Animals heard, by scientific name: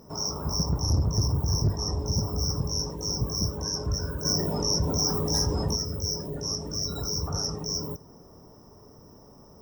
Eumodicogryllus bordigalensis